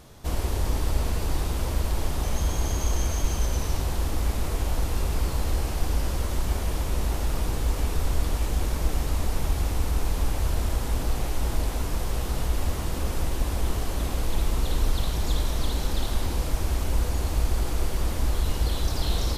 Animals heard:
Downy Woodpecker, Ovenbird